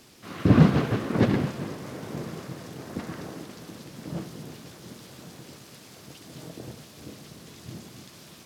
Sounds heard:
thunder, rain, water, thunderstorm